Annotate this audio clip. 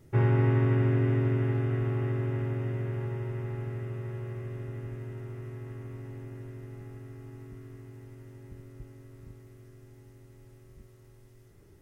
Another tasty piano ending. Played on a Yamaha Clavinova. Please download and enjoy.